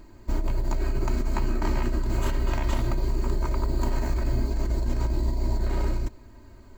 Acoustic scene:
elevator